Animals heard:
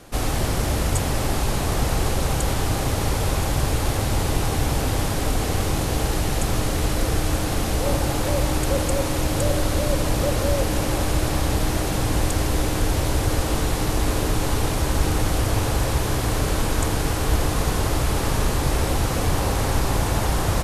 Barred Owl